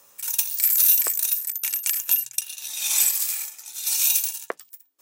coin drop multiple glass bottle concrete money treasure gold-002
drop, clean, bottle, treasure, gold, money